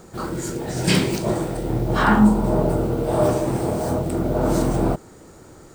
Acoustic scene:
elevator